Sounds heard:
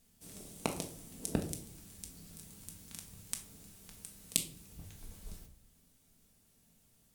fire